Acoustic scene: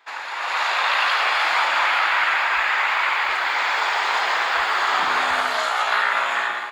street